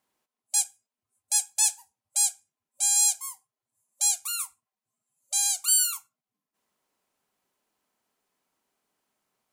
Squeeking dog toy,OWI
Squeaking dog toy
dog, squeak, toy